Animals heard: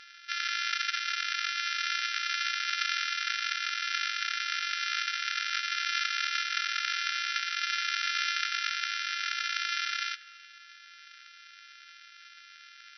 Blue Jay, Red-eyed Vireo